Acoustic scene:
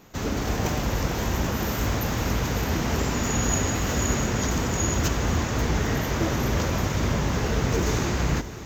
street